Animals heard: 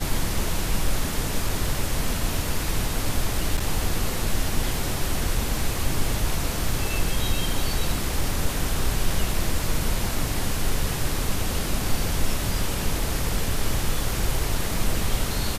Black-throated Blue Warbler, Hermit Thrush